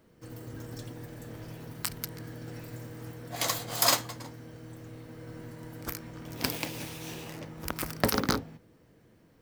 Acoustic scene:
kitchen